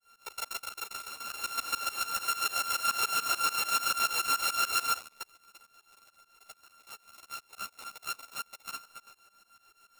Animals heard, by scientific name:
Gomphocerippus rufus